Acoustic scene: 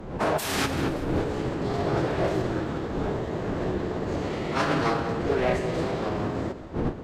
subway station